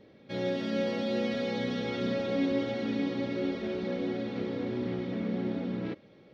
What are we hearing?
Ambient Guitar Sounds
Ambient Guitar soundtrack
sounds, movie, hippie, realaxing, guitar, echo, realax, reverb, ambient, flying